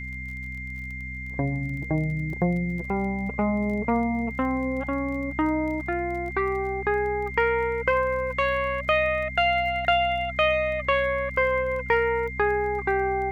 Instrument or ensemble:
electric guitar